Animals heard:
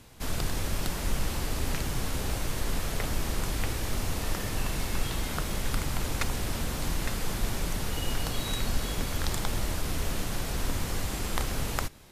Hermit Thrush